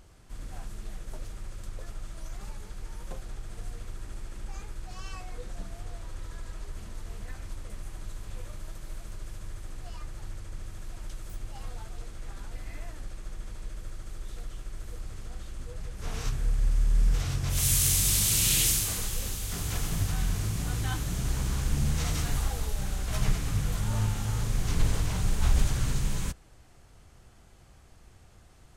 RDJ-Bus01
Interior of the bus nr.33 in Niteroi, Brazil. Few stops, crowd of people, traffic, creaking. Recorded with DIY binaural glasses and Nagra Ares-P.